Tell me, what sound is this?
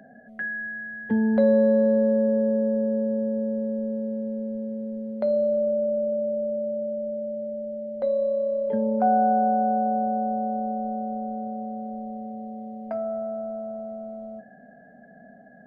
Rhodes melody
A recording of a Fender Rhodes through a Fender reverb amp using a SE tube mic.
Check out my tunes at:
Keys, Piano, Rhodes, electric-piano